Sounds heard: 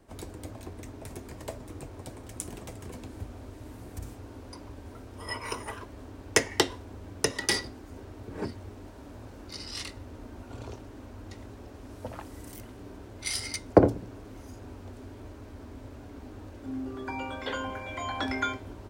cutlery dishes, keyboard typing, phone ringing